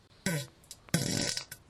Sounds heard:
fart